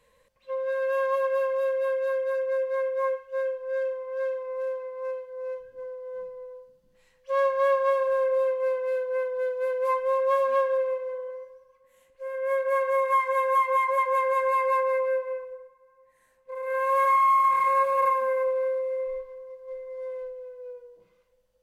Flute Play C - 07
Recording of a Flute improvising with the note C
Acoustic, Flute, Instruments